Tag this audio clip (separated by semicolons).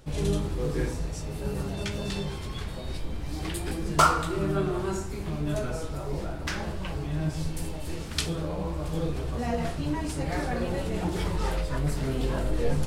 Burocratic; Office; Room